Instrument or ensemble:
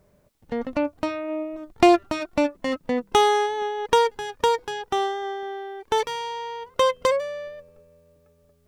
acoustic guitar